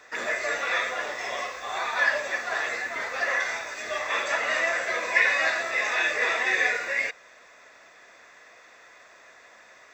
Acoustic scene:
crowded indoor